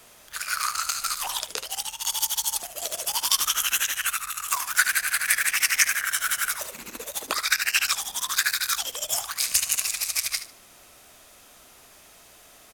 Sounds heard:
domestic sounds and home sounds